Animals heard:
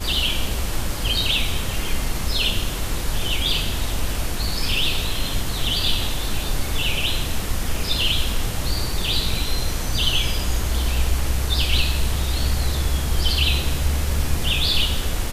Black-throated Green Warbler, Eastern Wood pewee, Red-eyed Vireo